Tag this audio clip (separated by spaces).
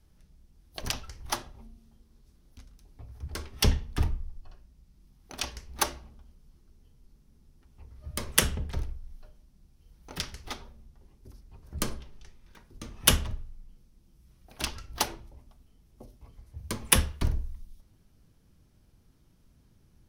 door doors handle metal open shut wood wooden